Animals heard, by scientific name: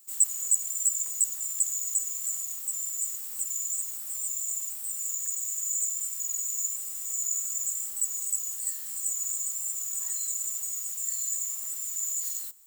Helicocercus triguttatus